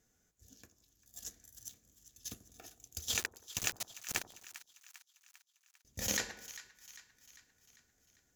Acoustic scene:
kitchen